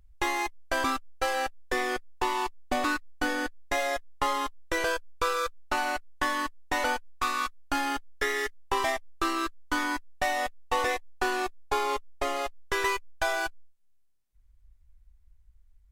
rave sound made with a Virus Access A
electronic, rave, techno, virus